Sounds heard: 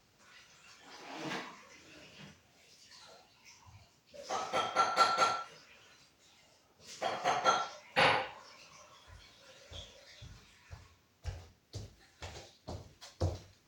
cutlery dishes, footsteps, running water, wardrobe drawer open close